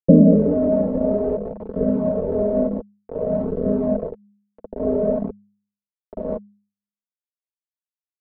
deep pad sounds based on mallet sounds, physical modelling